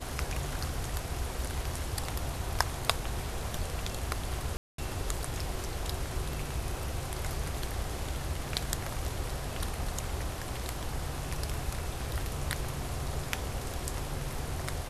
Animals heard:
Great Crested Flycatcher